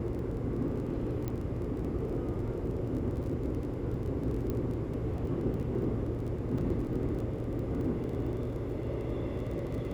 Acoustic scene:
subway